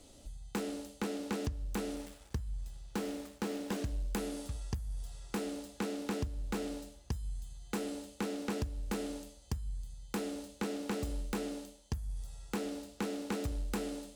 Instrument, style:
drum kit, rock